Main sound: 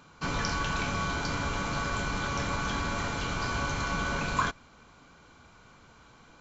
pump